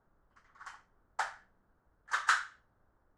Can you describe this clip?
Gun reload ambient 1
Simple reloading of a m9. Stereo and pretty roomy sound. Recorded with 2 rode condenser microphones.
surround, ambient, slide, 9mm, sound, fx, reload, gun, weapon, pistol